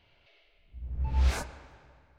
HUD-OPEN01
beep, bleep, blip, click, event, game, hud, sfx, startup